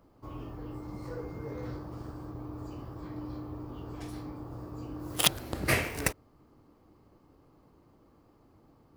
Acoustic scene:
crowded indoor